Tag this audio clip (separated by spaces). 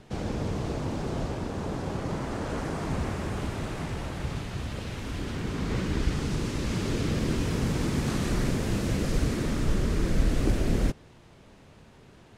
beach field-recording ocean water waves